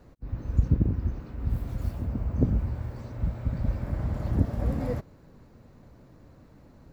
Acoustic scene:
residential area